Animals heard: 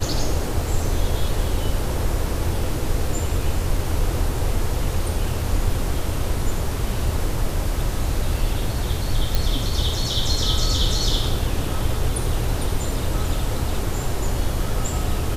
Black-capped Chickadee, Ovenbird